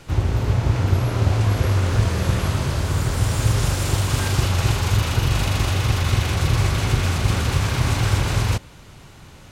Thailand tuk tuk motorcycle taxi on board various speeds, slow down and accelerate
exhaust, on-board, field-recording, motorcycle, various, tuk, Thailand, taxi